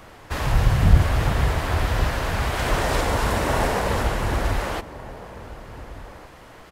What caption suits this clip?
Seaside Mono
Raw recording of the seaside. Edited with Audacity.
Beach, Field-Recording, Sea, Waves, Water, Seaside, Ocean